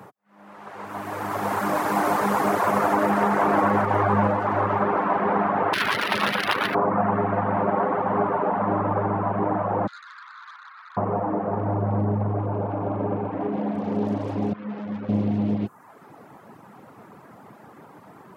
After the bombing
sound of nightmare and horror
War, Ambient, Atmosphere, Nightmare, Horror, Drone, Movie